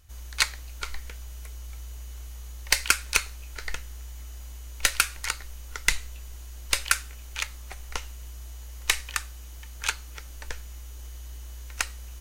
Bolt Action rifle handling
An old Eastern European .22 training rifle being handled. I used a small desktop mic (not sure of the brand name, but it was pretty cheap), recording directly into my computer. Recorded in a small room. Cocking, dry-firing, magazine removal/insertion, etc. included on the recording.